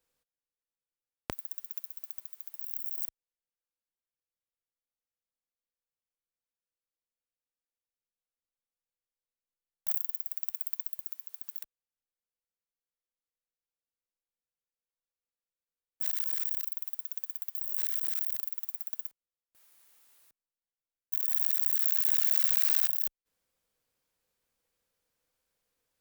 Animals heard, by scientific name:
Conocephalus dorsalis